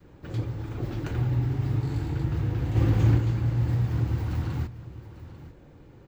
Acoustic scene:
bus